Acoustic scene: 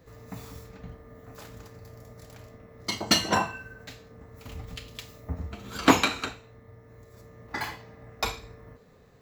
kitchen